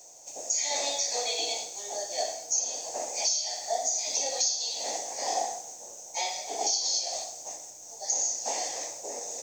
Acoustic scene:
subway